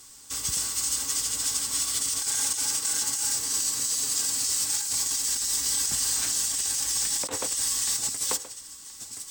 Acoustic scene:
kitchen